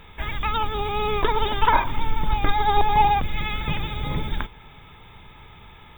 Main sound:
mosquito